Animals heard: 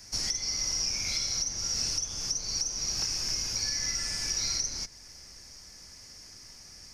Hauxwell's Thrush, White-throated Toucan